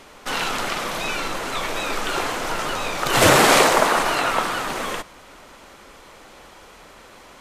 Sea and Seagull, wave
It is the sound from seaside of Gümüsdere in Turkey. In winter seagulls and strong waves.
seaside, beach, wind, wave